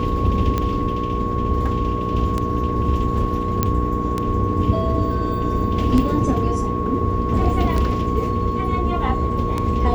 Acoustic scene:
bus